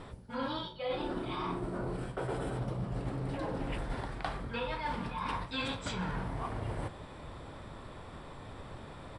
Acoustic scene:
elevator